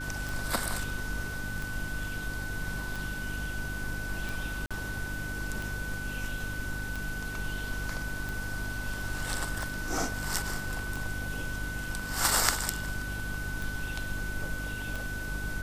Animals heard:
Red-eyed Vireo